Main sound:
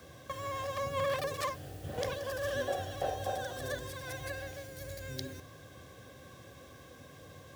mosquito